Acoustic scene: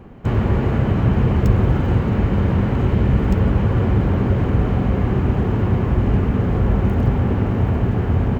car